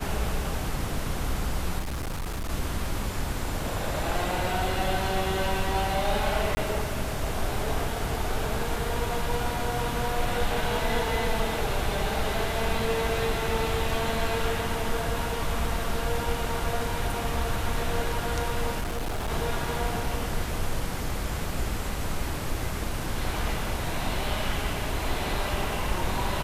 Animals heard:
Golden-crowned Kinglet